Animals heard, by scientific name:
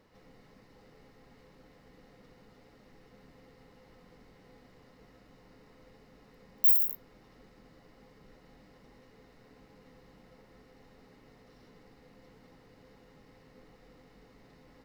Isophya obtusa